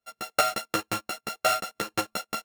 pss-130 rhythm slow rock
A loop of the slow rock rhythm from a Yamaha PSS-130 toy keyboard. Recorded at default tempo with a CAD GXL1200 condenser mic.